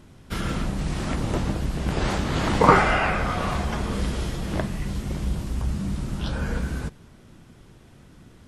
Moving while I sleep. I didn't switch off my Olympus WS-100 so it was recorded.
human, breath, body, lofi, bed, household, field-recording, noise, nature